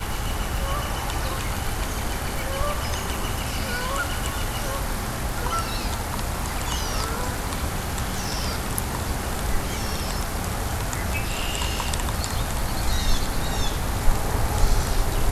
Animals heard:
Blue Jay, Canada Goose, Gray Catbird, Northern Flicker, Red-winged Blackbird